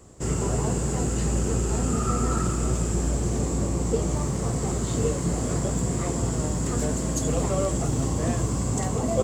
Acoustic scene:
subway